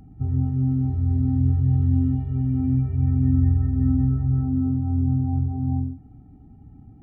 Synthesized drone.
Created using the Electribe 2 with its synth engine.
Post-processing was done in Cubase
More stuff in a similar vein:
tension, space, synthesized, deep, ambience, haunting, soundscape, low, drone, intense, eerie, dark, horror, atmosphere, bordun, epic, scary, creepy, cinematic, sci-fi, alien, synth, spooky, suspence, ambient, mystical, Halloween, noise, pad